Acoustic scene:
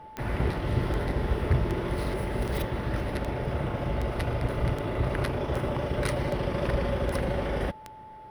residential area